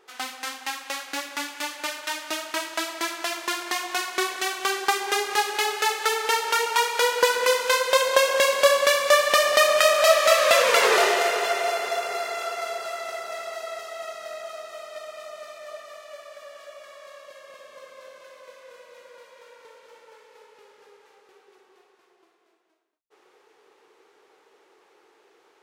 Hyper Saw Riser
sweeping, fx, riser, rising, sweeper